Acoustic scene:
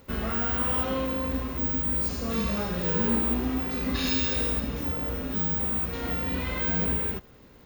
restaurant